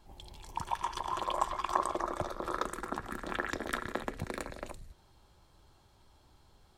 kettle pour into cup 001
Boiling water being poured into a mug.